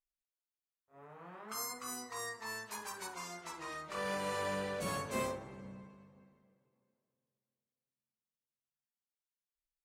Funny TV Moment
Just a brief blurb for comic moments in TV that I composed.
chromatic, tv, funny